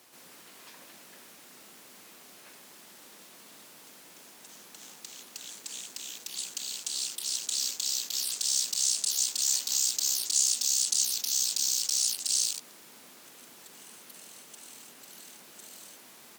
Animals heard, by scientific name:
Chorthippus mollis